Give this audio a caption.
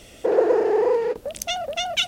Our cat can make funny noises when she's happy. She meows and purrs at the same time it seems. I put all the sound snippets after one another.